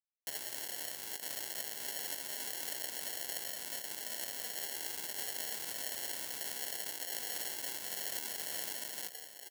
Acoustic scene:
crowded indoor